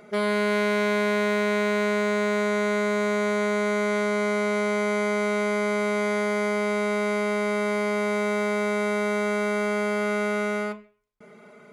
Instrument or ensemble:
tenor saxophone